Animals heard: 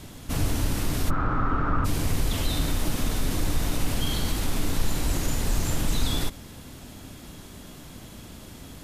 Blackburnian Warbler, Red-eyed Vireo